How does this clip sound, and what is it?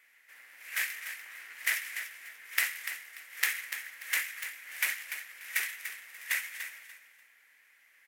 Hitting a man with the branch o a palm tree